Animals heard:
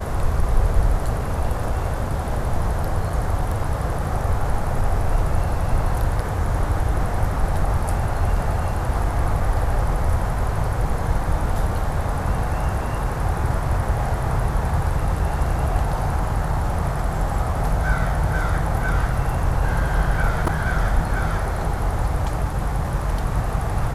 American Crow